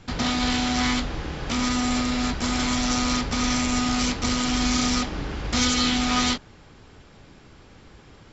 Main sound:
slide rail